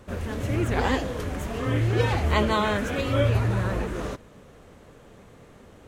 A walk through the Portobello Road street market in London, summer, 2004. Lots of crowd noise, a street vendor at the beginning ("'ave a look!"), a train passing overhead in the middle of the clip, and a number of people talking as they passed me. Many of them were talking Russian, for some reason. Music from a vendor's boom box in the background of the last half.